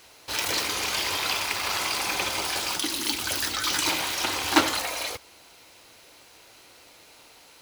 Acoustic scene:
kitchen